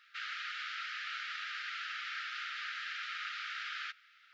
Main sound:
fan